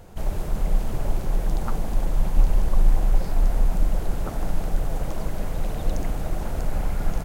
A recording of some black grouses (Tetrao tetrix) in the scottish highlands. NT1A microphones, FP24 preamp into MR2 recorder.
To see a picture of the setup, click on the following link:
Black-Grouse, highland, scottish, heather, scotland, flickr, field-recording, Grouse